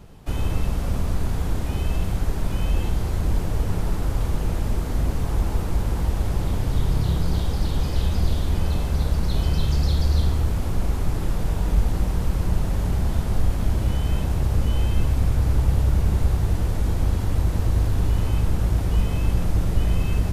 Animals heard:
Ovenbird, Red-breasted Nuthatch